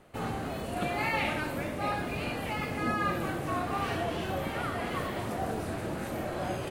Ext, Old San Juan, Amb
Recorded 1/19/07 in Old San Juan, Puerto Rico.
exterior, san-juan, plaza-de-armas